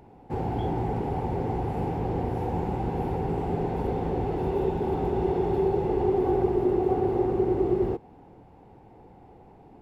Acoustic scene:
subway